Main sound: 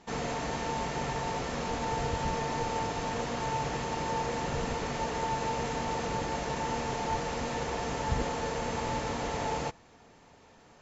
fan